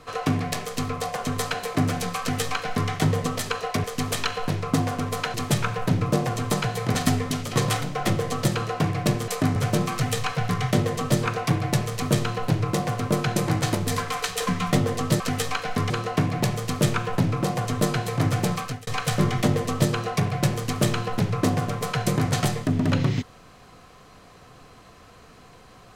Action Percussion
A driving percussion underscore with dozens of drums (and other percussive instruments) of varying sizes in high quality. Who needs strings or winds or synths when you've got this many drums??
This would be great in an action or chase scene or battle, or for anything that needs to be amped up to 11. Driving percussion, polyrhythms, and drums across the frequency spectrum are sure to raise your blood pressure and call you to action!
120-bpm, action, beat, chase, cinematic, dramatic, driving, drum, drums, ensemble, epic, ethnic, intense, movie, percussion, percussive, polyrhythm, pursuit, rhythm, rhythmic